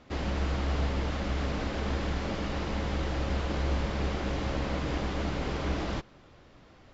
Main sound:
fan